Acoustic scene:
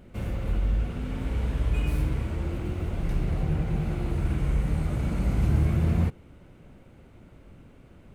bus